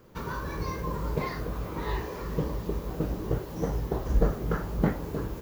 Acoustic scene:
residential area